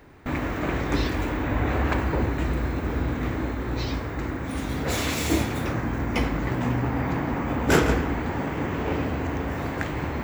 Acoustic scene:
residential area